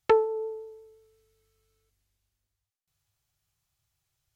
Pluck Single A DRY PSS560
This is a plucky synth sound created with the Digital Synthesizer section of a Yamaha PSS560. The stereo Symphonic and vibrato modes were ON.
This is part of a sample pack of Yamaha PSS560 drums and synth sounds. I would love to check it out!
Yamaha, PSS560, synth, pluck